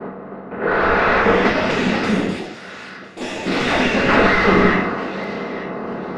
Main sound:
cough